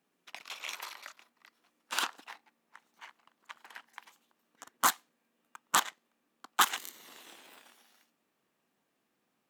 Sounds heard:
fire